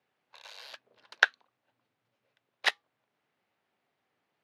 Zorky camera close
An old Zorky 4 shutter sound.
Recorded with a Zoom H2n.
Normalized, hum and hiss reduction with Audacity.
sound-effect, shutter, Zorky, camera